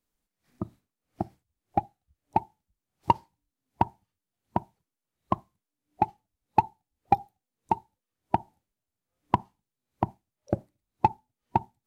While I was eating one day, something really weird happened at the right hand joint of my jaw. Every bite was accompanied by a pain and a click. This is a recording of the sound (open mouth in front of mics).One or two coincided with the clock ticking. Fortunately the pain and clicking have gone now.